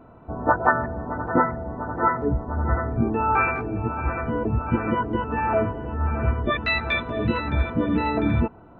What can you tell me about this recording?
s lounge wah organ 1
A lot of trying to make some loungeish sounds on my Casio synth. Maybe some fragments of this thing will be useful for you?